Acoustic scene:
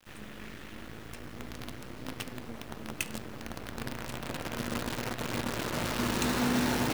street